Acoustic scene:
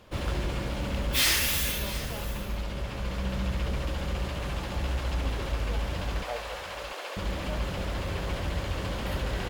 street